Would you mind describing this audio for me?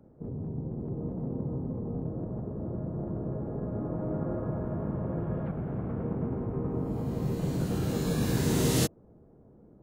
The spaceship launches into a lengthy warp speed, accompanied by a synth piece.